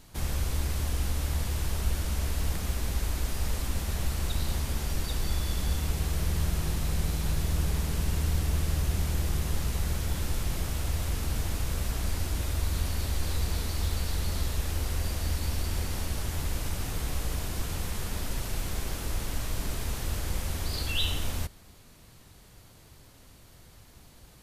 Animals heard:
Ovenbird, Red-eyed Vireo, Red-winged Blackbird, Yellow-rumped Warbler